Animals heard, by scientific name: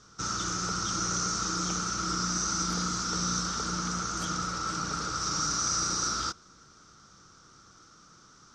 Magicicada septendecula